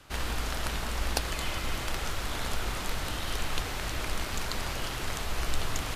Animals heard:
Wood Thrush